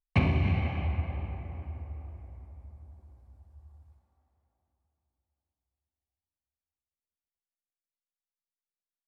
Horror Stinger 12
This stinger is best suited to horror contexts.
It could be used to support the appearance of the threat or support an anxiety inducing occurrence.
Low-frequency metallic thud and rumble; mid-frequency and high-frequency metallic hit.
Designed sound effect.
Recording made with a contact microphone.
anxiety, danger, eerie, fear, fearful, hit, horror, impact, killer, metal, metallic, scare, scary, stinger, threat, thud, unsettle, unsettling